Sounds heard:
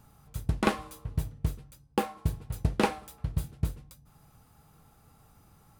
drum kit, percussion, musical instrument, music